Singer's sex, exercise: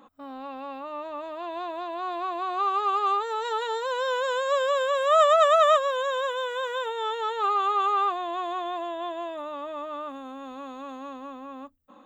female, scales